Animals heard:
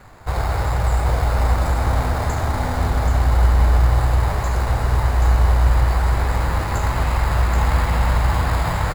Common Yellowthroat, Northern Cardinal, Ovenbird, unidentified bird